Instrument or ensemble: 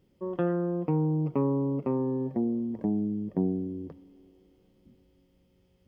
electric guitar